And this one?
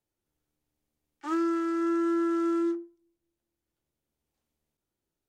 A medieval battle horn.
Sci-Fi, Fantasy, Medieval, Battle, Horn